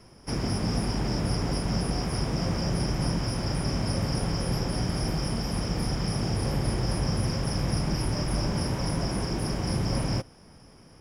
Thailand Kata small beach town skyline traffic haze from hilltop and children, with close heavy crickets
hilltop, small, Thailand, traffic